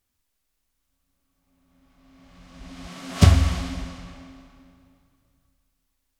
Drum Hit 1 FF038
1 solo beat on a drum. Build-up and then quick beat. Air movement. Medium pitch.
Drum-hit, Drum